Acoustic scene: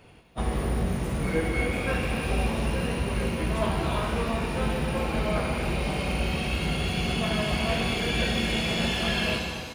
subway station